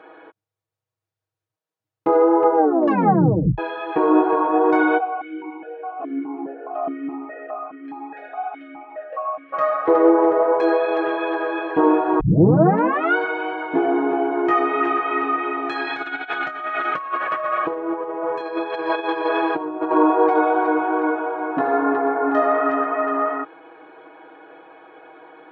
DX7 SynthWave Chords
This is a simple sequence with chords - Emaj, D#m and C#maj where I played on my midi keyboard "Novation Lanchkey mini" with using Arturia Vintage collection VST plugin - Yamaha DX7, type - electronic organ and adding delay effect and reverberation.
Sound like synth-wave or retro-wave stile, moderato, quietly and gently. Lounge.
You can be using it for your needs, podcasts, samples, different projects, or just like alarm sound on your phone. Enjoy.
Temp - 123 bpm.
pad, arturia, synth-wave, chords, analog, delay, organ, sentimental, SynthWave, atmosphere, space, Chord, multisample, DX7, virtual-analog, soundscape, electronic, wave, lyrical, melodic, ambient, synth, yamaha, retro-wave, reverberation, music